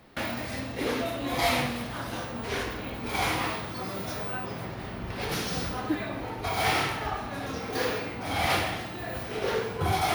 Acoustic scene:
cafe